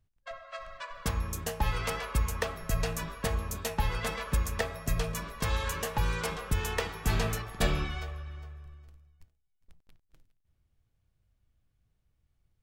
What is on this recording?
Sample de sonido ranchera mexicana